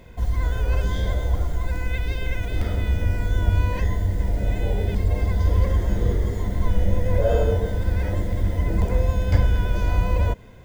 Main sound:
mosquito